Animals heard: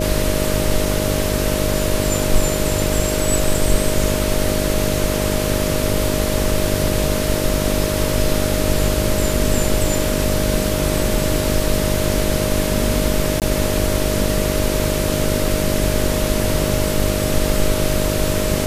Golden-crowned Kinglet